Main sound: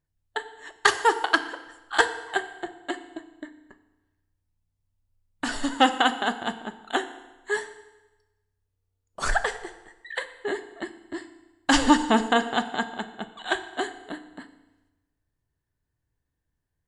laughter